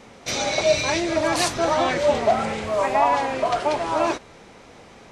wildwood jillyshandbag
Inside Jilly's buying a beach on the boardwalk in Wildwood, NJ recorded with DS-40 and edited in Wavosaur.
ambiance, boardwalk, field-recording, nj, wildwood